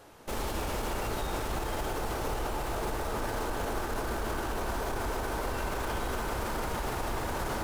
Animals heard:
Hermit Thrush